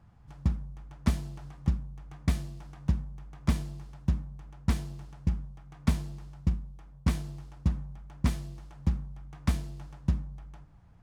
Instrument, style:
drum kit, rock